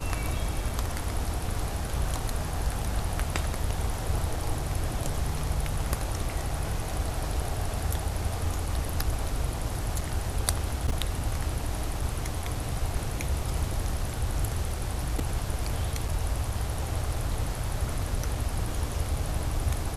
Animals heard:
Wood Thrush